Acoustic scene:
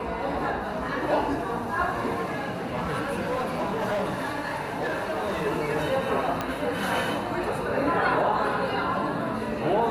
cafe